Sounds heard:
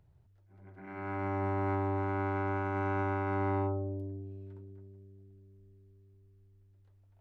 bowed string instrument, musical instrument, music